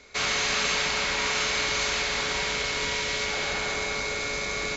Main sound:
pump